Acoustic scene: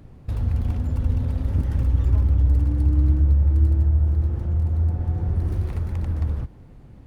bus